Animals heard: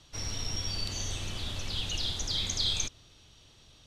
Black-throated Green Warbler, Ovenbird, Red-eyed Vireo, Rose-breasted Grosbeak